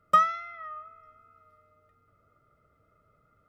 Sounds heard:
harp, musical instrument, music